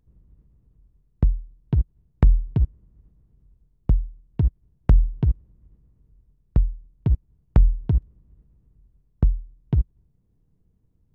the cube bombo
They have been created with diverse software on Windows and Linux (drumboxes, synths and samplers) and processed with some FX.
bass, bassdrum, fx, loops, pack, percussion, remix, sample-pack, synths, the-cube